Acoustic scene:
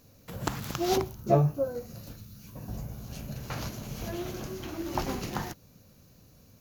elevator